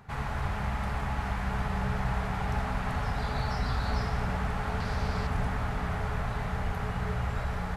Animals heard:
Common Yellowthroat, Song Sparrow